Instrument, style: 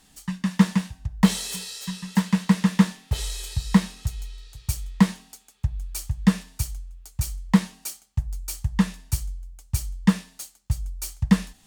drum kit, rock